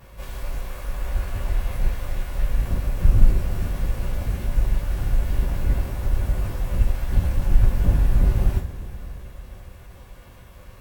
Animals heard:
White-crowned Sparrow